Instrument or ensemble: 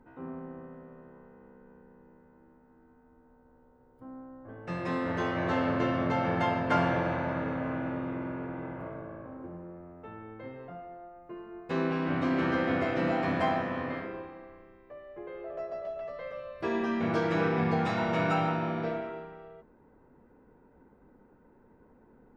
solo piano